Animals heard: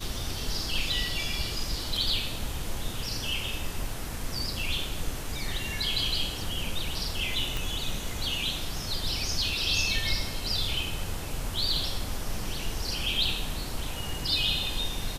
Black-and-white Warbler, Common Yellowthroat, Hermit Thrush, Ovenbird, Red-eyed Vireo, Wood Thrush